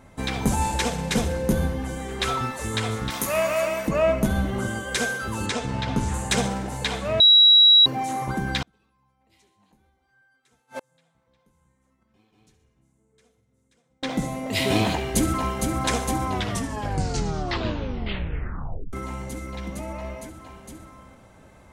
a new gospel
It's like some people getting in a religious state of mind. or something like that...
Made with Roland V-drums and microKorg, recorded with WavePad.